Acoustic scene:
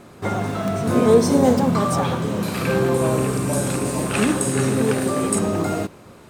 cafe